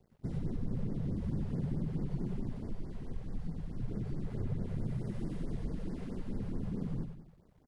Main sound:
waves